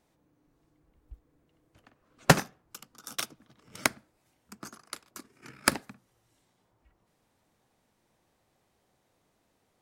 Closing a tool box
box, click-clack